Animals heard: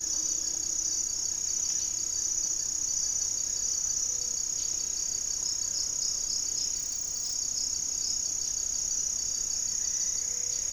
Amazonian Trogon, Gray-fronted Dove, Mealy Parrot, Plumbeous Antbird